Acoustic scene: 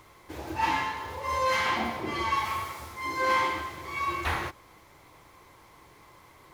restroom